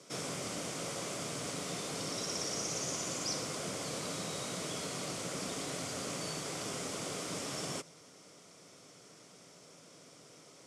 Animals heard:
Black-throated Green Warbler, Northern Parula, Winter Wren